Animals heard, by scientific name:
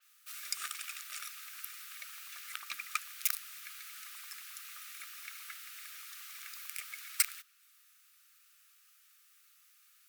Poecilimon jonicus